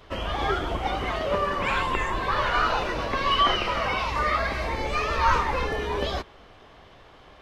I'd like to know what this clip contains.
Children's Playground
playing, screaming, kid, kids, school-yard, playground, child, kindergarten, play, shouting, children